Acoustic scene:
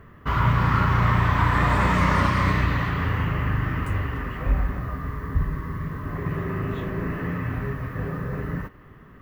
street